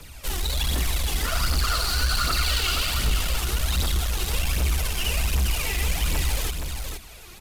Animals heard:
American Crow, American Robin, Blue-headed Vireo, Pine Warbler, Red-winged Blackbird